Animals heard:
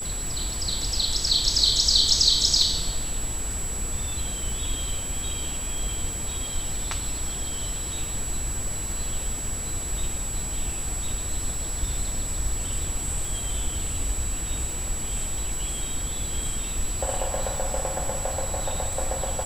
Blue Jay, Dark-eyed Junco, Ovenbird, Red-eyed Vireo, Unknown, Yellow-bellied Sapsucker